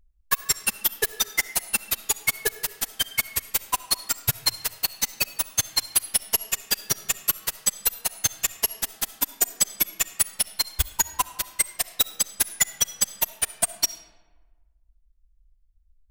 Metallic sound first granulated, then combfiltered, then waveshaped. Very resonant.